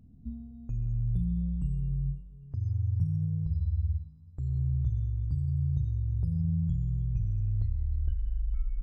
A little piano roll test in fl studio.
electronic, Epiphany, music